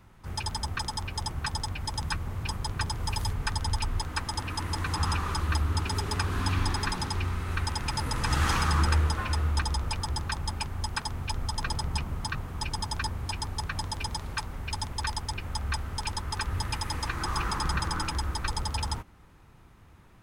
110819- windows vista crashed
19.08.2011: twentieth day of ethnographic research about truck drivers culture. Hamburg in Germany. Sound of crashed windows vista, blinker, passing by cars. Waiting for unload.
ambience, blinker, field-recording, windows-vista, truck-cab, polish, voice, truck